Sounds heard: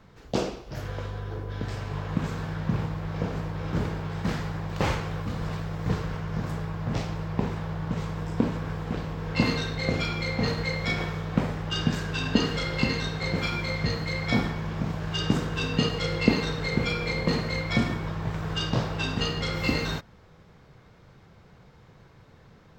footsteps, microwave, phone ringing